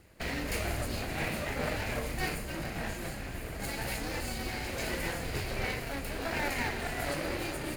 huinan busy restaurant
This is a busy restaurant in suburban Shanghai with diners talking, plates and glasses being moved and an electronic announcement system.
glasses, voices, restaurant, Asian, China, Shanghai, Chinese, ambience, suburb, Nanhui, diners, plates, field-recording, meal, eating